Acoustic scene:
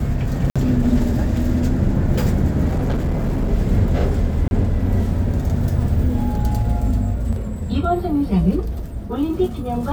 bus